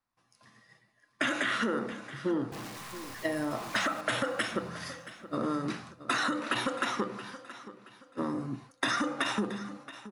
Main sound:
cough